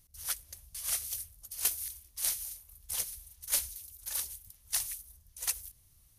Close recording of walking through thin covering of melted / melting snow. Sort of loopable. Voice Recorder Pro with Samsung Galaxy S8 internal mics > Adobe Audition.